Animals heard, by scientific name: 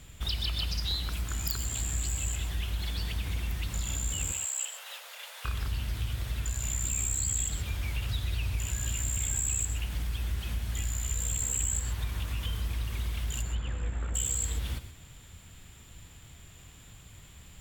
Pteronemobius heydenii